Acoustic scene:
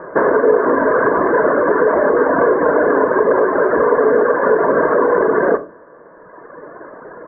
street